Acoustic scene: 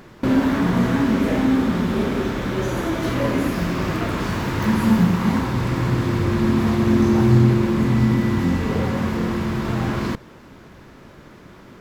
cafe